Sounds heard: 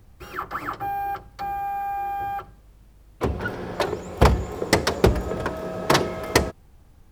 printer, mechanisms